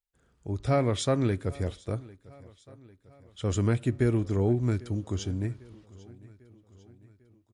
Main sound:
speech